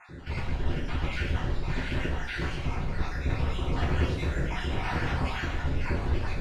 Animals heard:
Golden-crowned Kinglet